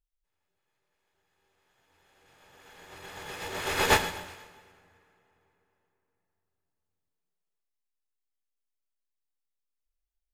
Riser sound crested in Ableton 11.
120 Bpm. F note.